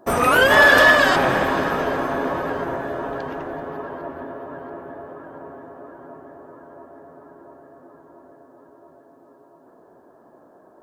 A sound-collage I made 2 years ago. They are recordings made entirely from my old apartment. Not sure how useful this may be, but you are more than welcome to use it.
* I'm open to any requests for certain sounds or music you may need for any of your projects*.
Enjoy!